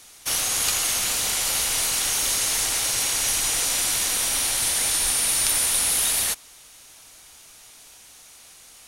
potatoes frying in pan
potato slices frying in pan with minimal oil over gas range.
binaural condenser mic with minidisc used for sound harvest.
frying, pop